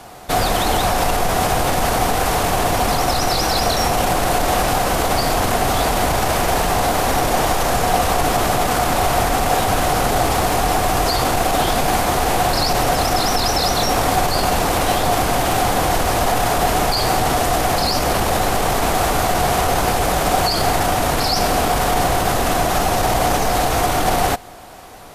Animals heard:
Dusky Flycatcher, MacGillivray's Warbler